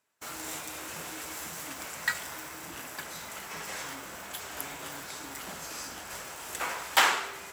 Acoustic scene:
restaurant